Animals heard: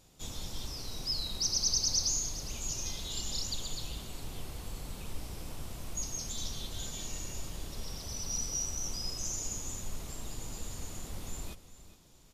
Black-capped Chickadee, Black-throated Blue Warbler, Black-throated Green Warbler, Mourning Warbler, Wood Thrush